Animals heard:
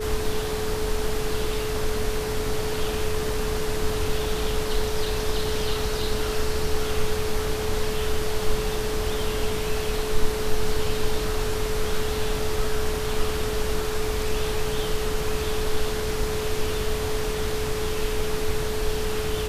American Crow, Ovenbird